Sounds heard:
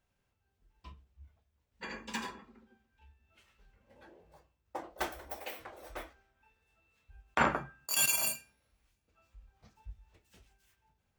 cutlery dishes, footsteps, phone ringing